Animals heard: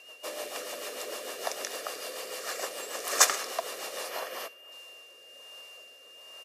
Black-and-white Warbler